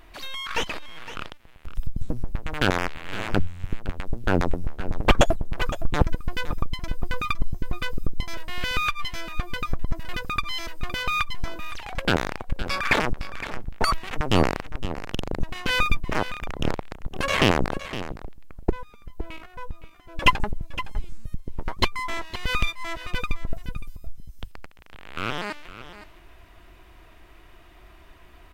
Modular synth - 1 April
diy, synthesizer, modular, analog